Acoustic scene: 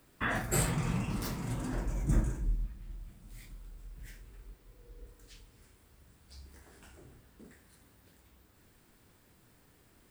elevator